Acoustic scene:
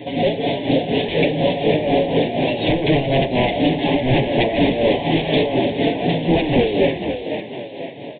restaurant